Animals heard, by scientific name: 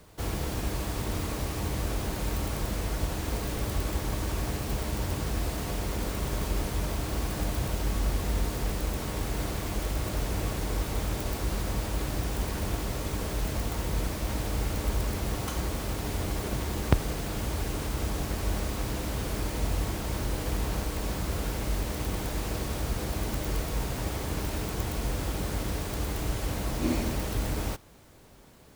Metaplastes ornatus